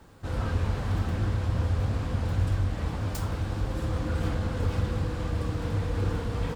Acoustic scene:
bus